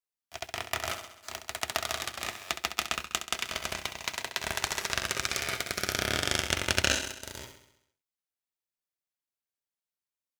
Balloon Creak Long Twist 1
Recorded as part of a collection of sounds created by manipulating a balloon.
Rope, Wood, Creak, Twist, Door, Squeak, Ship, Board, Long, Floor, Balloon, Close